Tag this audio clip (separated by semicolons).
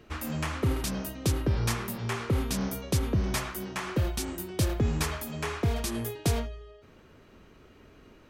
flstudio; loop; techno